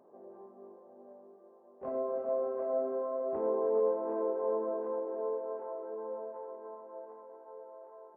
sweet chords
e-piano, chord progression in c-major, 80bpm with some delay and huge reverb...
chords, c-major, delay, melody